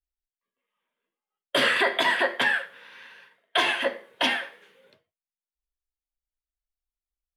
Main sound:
cough